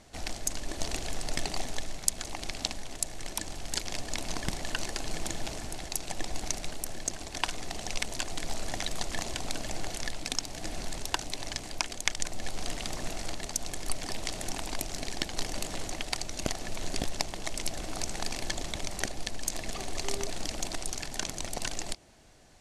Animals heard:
Hawaiian Petrel